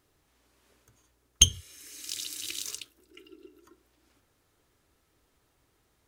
water sink turn tap quick short thud squeak water run a little
recorded with Sony PCM-D50, Tascam DAP1 DAT with AT835 stereo mic, or Zoom H2